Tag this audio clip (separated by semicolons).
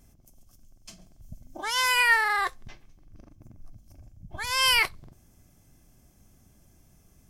kitten; many; meows; various